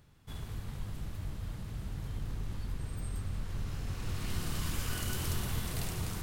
Chennai (India) Traffic Ambience 01
I've recorded this Street Ambience with a Zoom H1 Audiorecorder, edited in Adobe Audition. The recording contains the ambience of a very busy street in Chennai, Tamil Nadu, India. You'll hear many mopeds, trucks, cars, tuktuks and of course people passing by.
ambience, cars, city, crowd, field-recording, highway, horns, india, indian, madras, mumbai, noise, roads, soundscape, street, streetnoise, tamilnadu, traffic, trucks, tuktuk, vehicles, zoomh1